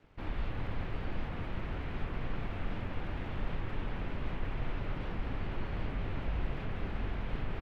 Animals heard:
Winter Wren